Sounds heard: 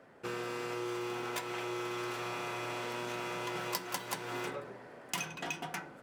domestic sounds and home sounds